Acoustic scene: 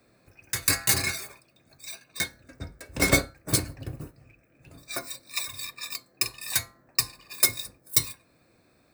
kitchen